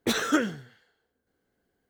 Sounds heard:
cough, respiratory sounds